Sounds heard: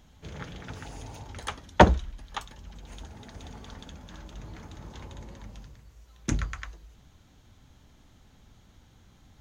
wardrobe drawer open close